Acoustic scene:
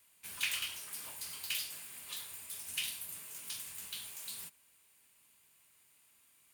restroom